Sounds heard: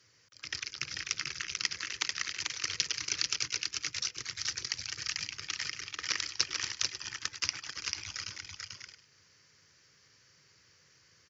typing, domestic sounds and home sounds